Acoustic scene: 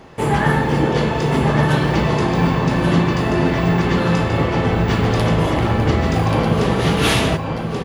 cafe